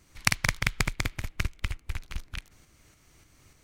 Twisting a child safety cap on a pill bottle for a fat, stuttered click. Nice bottom end that could be accentuated.
bottle, child, MTC500-M002-s13, pill, plastic, ratchet, safety, top